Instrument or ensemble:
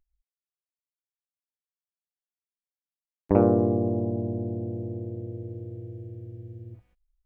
electric guitar